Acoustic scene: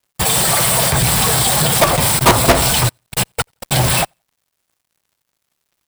kitchen